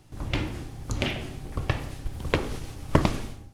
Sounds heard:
walk and footsteps